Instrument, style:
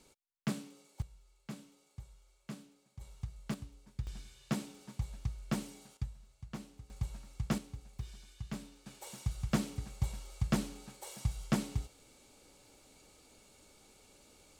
drum kit, rock